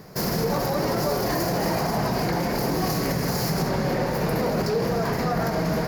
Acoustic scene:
subway station